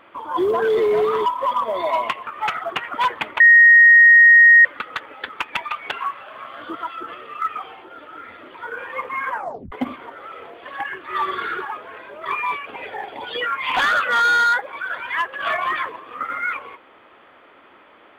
shcool bell Saint-Guinoux
Schoolbell of Saint-Guinoux